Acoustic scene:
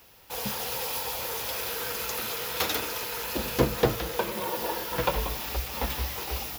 kitchen